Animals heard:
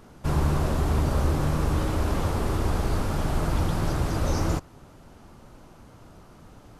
Rufous-capped Warbler